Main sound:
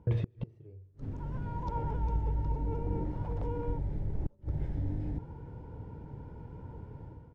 mosquito